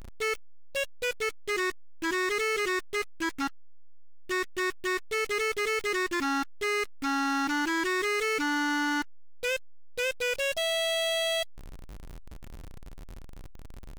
pesh-marvin
theme for a klezmer song with a fake clarinet